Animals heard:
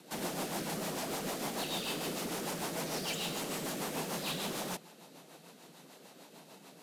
Red-eyed Vireo